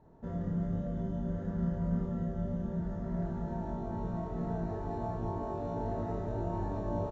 Granular Piano 02
Granular processed piano
Experimental, Noise